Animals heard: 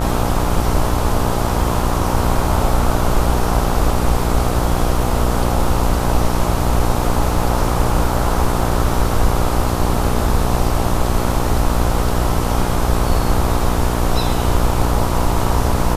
Yellow-bellied Sapsucker